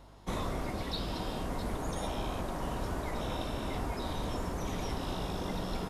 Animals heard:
Red-winged Blackbird